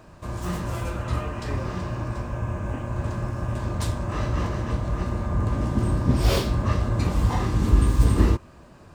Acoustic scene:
subway